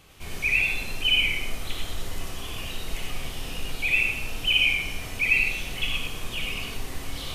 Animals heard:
American Robin, Black-throated Green Warbler, Red-eyed Vireo, Red-winged Blackbird